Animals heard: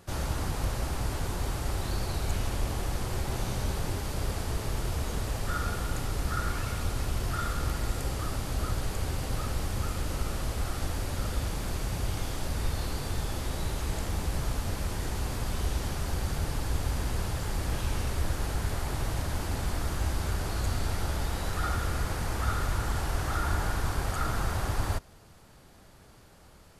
American Crow